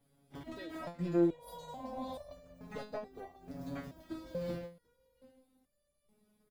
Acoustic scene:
restaurant